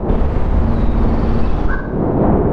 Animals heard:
American Crow, Black-throated Blue Warbler, Ovenbird